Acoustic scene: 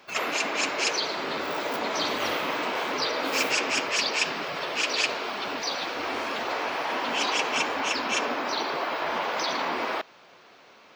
park